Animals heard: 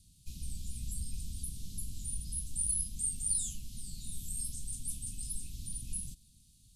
Chestnut-capped Brushfinch, White-tipped Dove